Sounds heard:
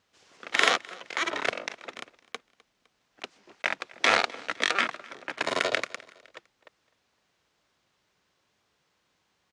squeak